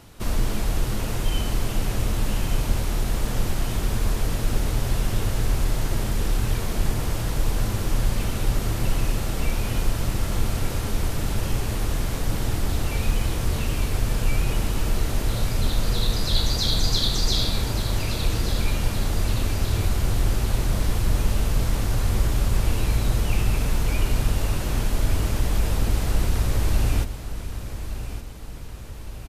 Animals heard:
American Robin, Ovenbird